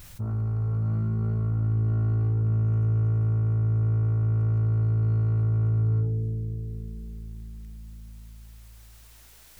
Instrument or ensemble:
contrabass